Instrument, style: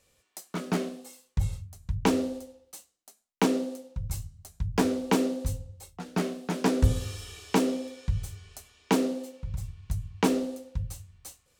drum kit, rock